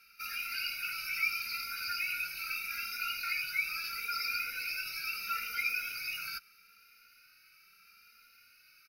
COQUIES EN CAYEY
coquies en mi casa
field-recordin, Purto, Rico